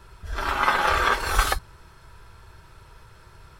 Metal Scrape
Dragging a metal axe across a long, rusty piece of metal.
steel, metal, stroke, drag